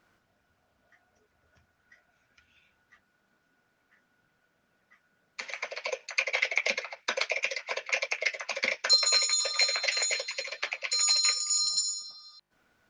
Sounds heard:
bell ringing, keyboard typing